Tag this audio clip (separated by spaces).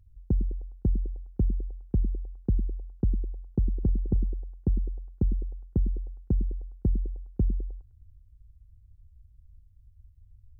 110bpm drumloop kick